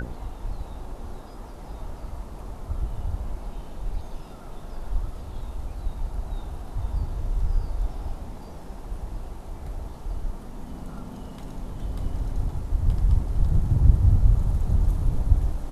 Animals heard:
Red-winged Blackbird